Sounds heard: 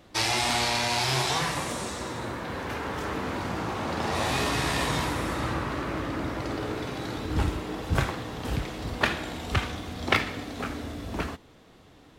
footsteps